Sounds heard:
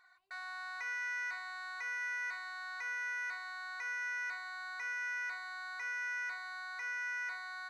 siren, alarm